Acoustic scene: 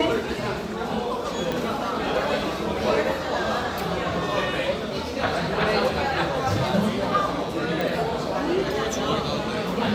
crowded indoor